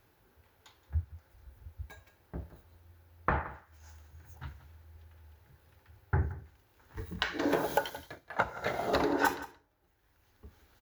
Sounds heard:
wardrobe drawer open close